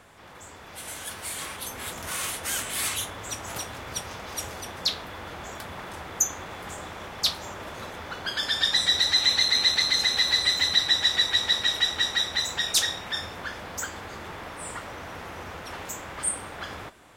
Seriema bird on early (sunny) morning in the interior of Minas Gerais, Brazil.